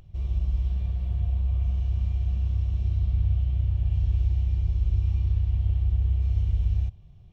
Room tone for a corridor in a science fiction movie. Various drones processed in Samplitude.
fiction, room